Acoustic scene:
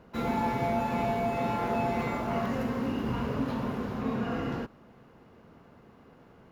subway station